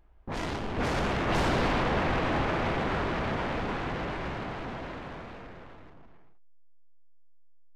Tri-Thunder Pile-Up 1 (0% Reverb)
Thunderclaps of three on top of each other. It's ominous, but the effect is arguably lessened by the complete lack of reverb. And it's not actual thunder, either.